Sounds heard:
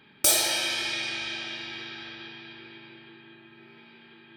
crash cymbal, cymbal, percussion, musical instrument, music